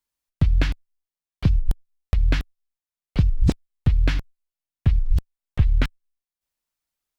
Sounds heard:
scratching (performance technique), musical instrument, music